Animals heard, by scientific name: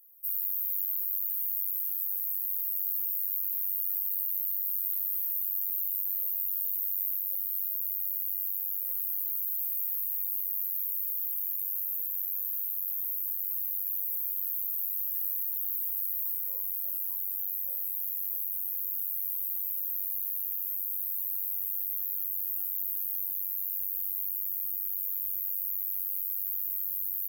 Ruspolia nitidula